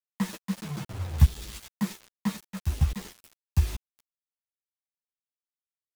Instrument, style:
drum kit, rock